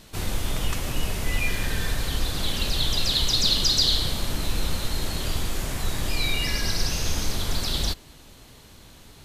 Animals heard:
Black-throated Blue Warbler, Ovenbird, Veery, Wood Thrush, Yellow-rumped Warbler